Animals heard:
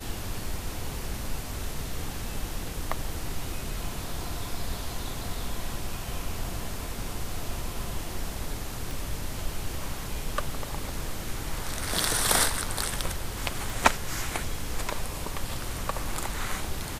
Ovenbird